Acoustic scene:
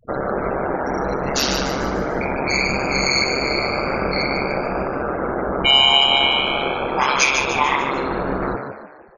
elevator